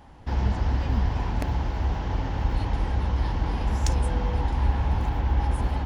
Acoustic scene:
car